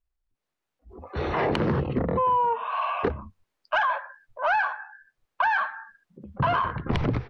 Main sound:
sigh